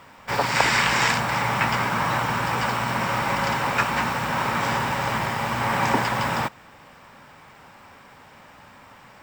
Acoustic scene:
elevator